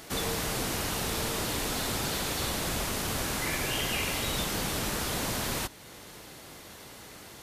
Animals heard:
Hermit Thrush, Ovenbird, Swainson's Thrush